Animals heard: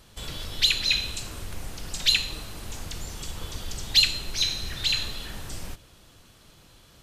American Robin